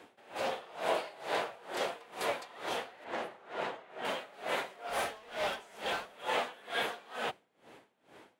Cricket (Sport)
In the crowd, watching a 20/20 Cricket match between two Australian teams.
2020, cheering, Cricket, crowd, sport